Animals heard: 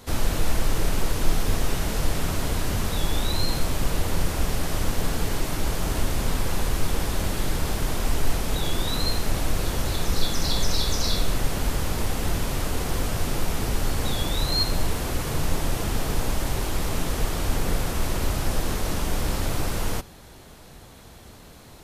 Eastern Wood pewee, Ovenbird